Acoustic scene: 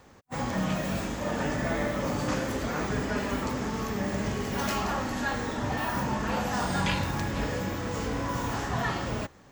cafe